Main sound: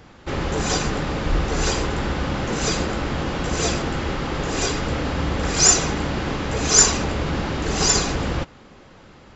slide rail